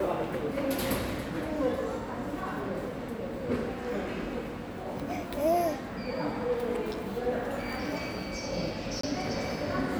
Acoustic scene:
subway station